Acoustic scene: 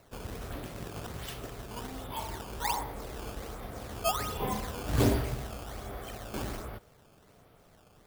elevator